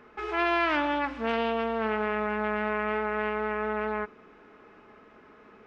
A jazz lick played on a slide trumpet. Recorded using a dynamic microphone. Added reverb and delayed right channel from left to add "stereo effect"
slide-trumpet, soprano-trombone, jazz